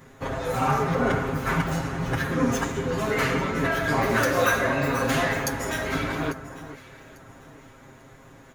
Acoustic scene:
crowded indoor